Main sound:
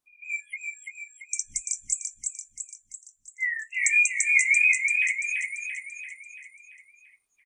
bird chirp